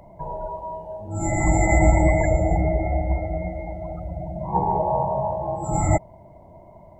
Designed Sci-Fi Atmospheres - Harmonic - 018
spaceship, atmosphere, Sound-design, interference, ambience, soundscape, ui, hum, Sound-Effect, interface, noise, futuristic, space, deep, designed, whoosh, scifi, electricity, fx, sci-fi, sfx, pad, drone, ambient, processed, power, effect, engine, transition